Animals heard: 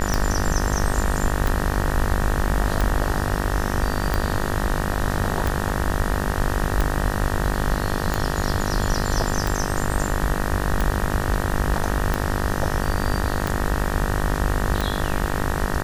Black-throated Green Warbler, Blackburnian Warbler, Blue-headed Vireo, Ovenbird